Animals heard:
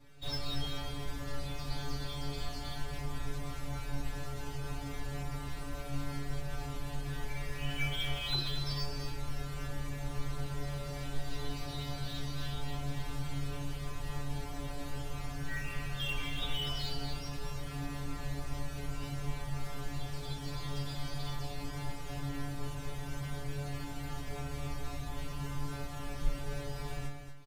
Ovenbird, Swainson's Thrush